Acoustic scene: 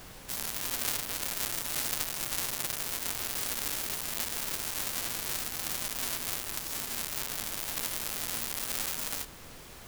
elevator